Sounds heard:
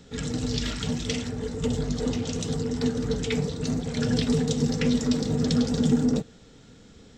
running water